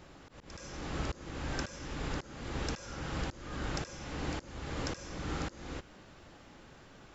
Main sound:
valve